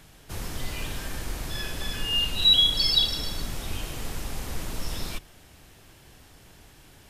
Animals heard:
Blue Jay, Hermit Thrush, Red-eyed Vireo